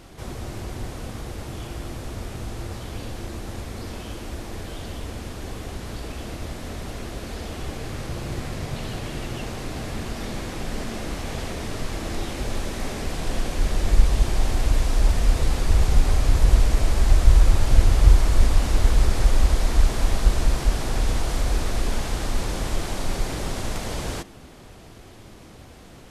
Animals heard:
Baltimore Oriole, Song Sparrow